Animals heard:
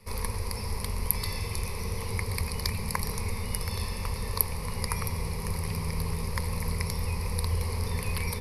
Blue Jay, Wood Thrush